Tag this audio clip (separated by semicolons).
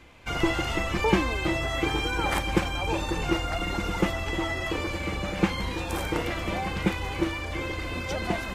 celebration; gaitas; street; festive; bagpipes